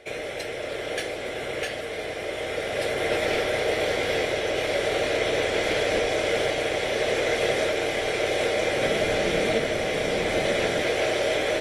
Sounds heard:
frying (food), domestic sounds and home sounds